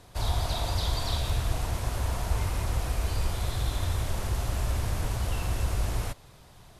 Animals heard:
Ovenbird